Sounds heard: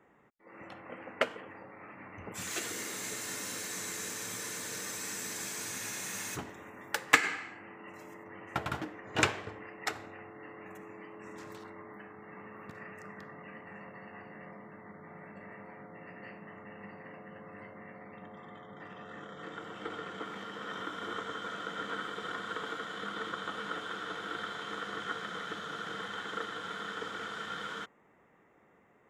coffee machine, running water